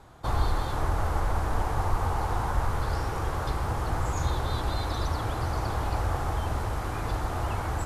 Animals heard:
Black-capped Chickadee